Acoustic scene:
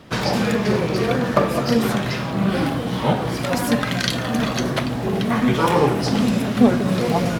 crowded indoor